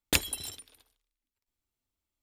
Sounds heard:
crushing